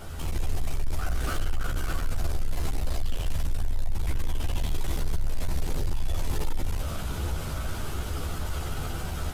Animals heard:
American Crow, Red-eyed Vireo